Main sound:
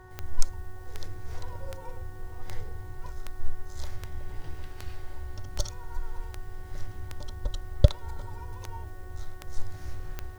mosquito